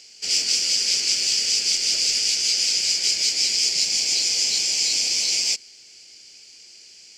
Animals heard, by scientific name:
Cicada orni